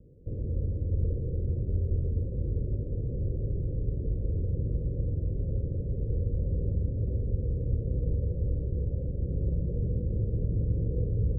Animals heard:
Black-capped Chickadee, Blue Jay